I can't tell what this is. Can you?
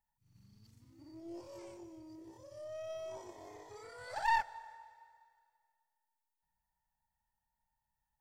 Processed Exuberant Yelp Howl 5
A time-stretched and reversed version of the Expressive Moan in my Sled Dogs in Colorado sound pack. The original sound file was the happy cry of an Alaskan Malamute. Recorded on a Zoom H2 and processed in Peak Pro 7.